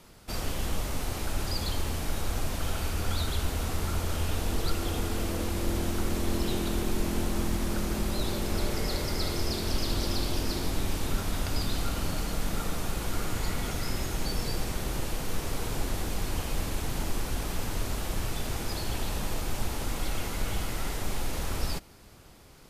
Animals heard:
Brown Creeper, Ovenbird, Red-eyed Vireo